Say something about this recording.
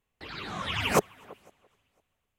HITS & DRONES 18
Sound Fx created @ MarkatzSounds
great for broadcasting,commercials & such
Created on pro tools,nord lead2,various plugins
broadcasting, Fx, Sound